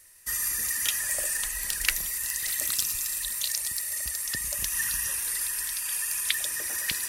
Here is sounds that pupils have recorded at school.
france, lapoterie, rennes, sonicsnaps